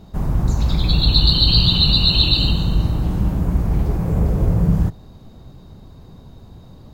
Pretty nondescript recording of a Black Redstart.
spring, blackstart, field-recording, bird